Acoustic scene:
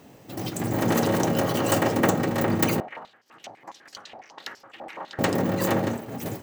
restroom